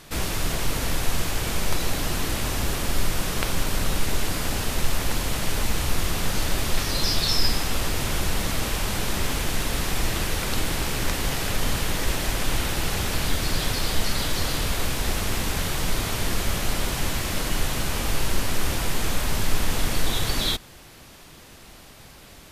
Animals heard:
Canada Warbler, Ovenbird